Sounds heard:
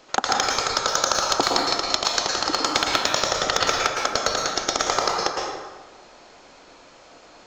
mechanisms